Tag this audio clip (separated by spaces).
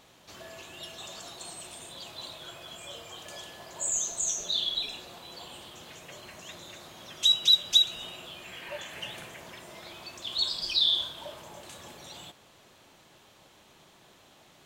ambiance autumn field-recording barkings countryside birds rural village nature